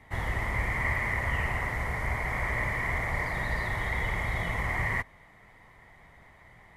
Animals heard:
Veery